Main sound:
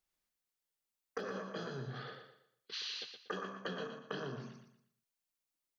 throat clearing